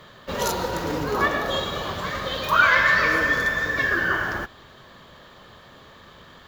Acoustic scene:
park